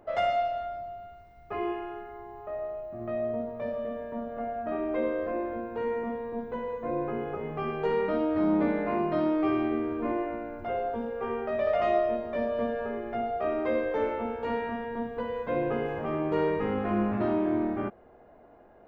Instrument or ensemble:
solo piano